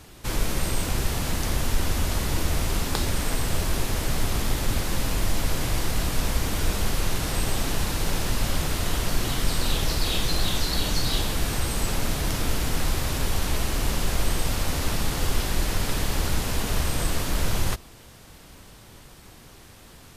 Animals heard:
Ovenbird